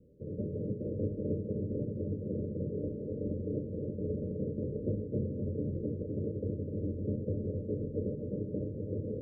Rain on Sheet Metal 1
1 of 5. Close mic'd raindrops on a window air conditioner. Narrow stereo image. Some distant street noise. Try layering all five or panning them to surround channels.
Rain, sheet-metal, car